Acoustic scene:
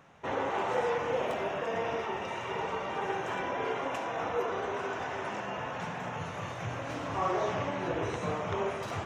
subway station